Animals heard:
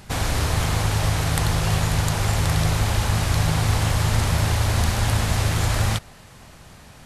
Black-capped Chickadee